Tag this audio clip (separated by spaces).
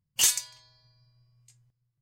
Hit Battle Clash Sword Claymore Weapon Fight Medieval Swing Sabre